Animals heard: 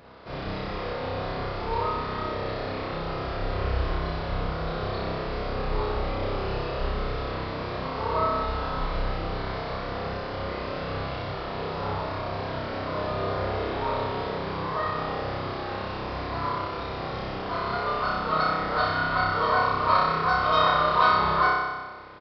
Canada Goose, Red-bellied Woodpecker, Red-winged Blackbird